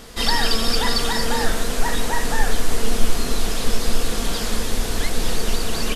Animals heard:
Chinese Hwamei, Hawaii Amakihi